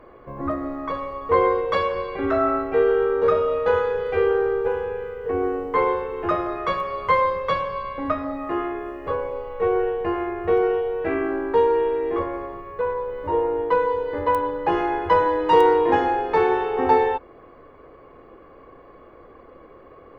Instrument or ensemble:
solo piano